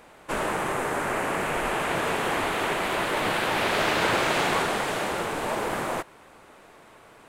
Recorded whilst sitting on Porthcurno Beach, Cornwall, England on a sunny but windy August afternoon. The tide was in and the waves were moderate, although they sound bigger on the recording. You can hear waves on the sand, rolling surf, kids playing and screaming and some seagulls. One of a series recorded at different positions on the beach, some very close to the water.
Cornwall, field-recording, ambience, nature, England, waves, soundscape, sea, beach, children-playing, atmosphere